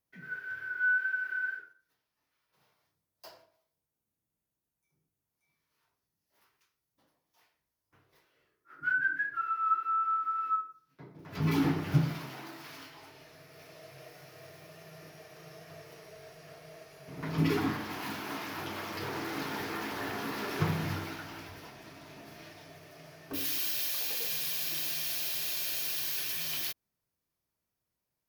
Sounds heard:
light switch, running water, toilet flushing